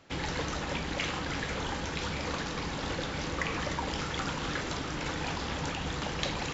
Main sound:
pump